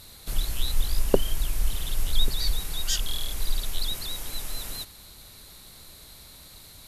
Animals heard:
Eurasian Skylark, Hawaii Amakihi